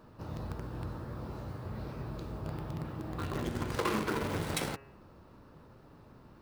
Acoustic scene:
elevator